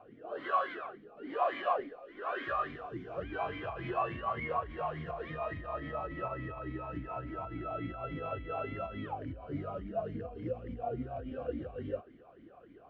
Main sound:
shout